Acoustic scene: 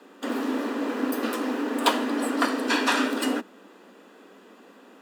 restaurant